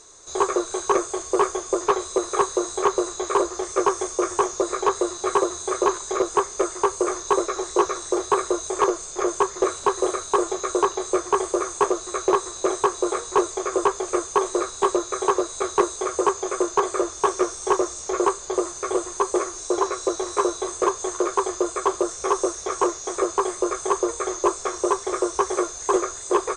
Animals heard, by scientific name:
Boana faber